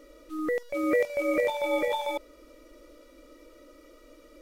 Dropping echo
Rough sine-wave form dropping in pitch as it echoes.
Created using Chiptone by clicking the randomize button.